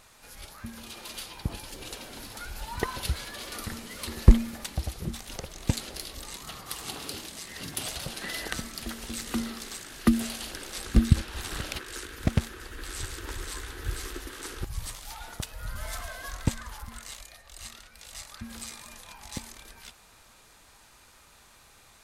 TCR postcard sixtine,maelle
France, Pac, Sonicpostcards